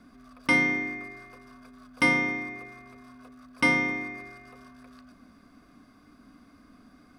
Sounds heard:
clock, mechanisms